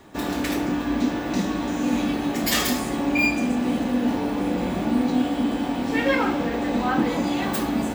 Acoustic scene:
cafe